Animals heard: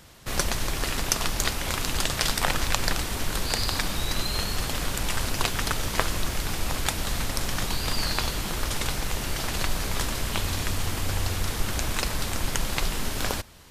Eastern Wood pewee